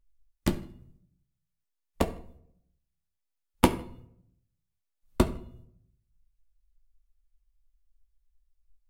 Throwing the basketball from one hand to the other, slowly.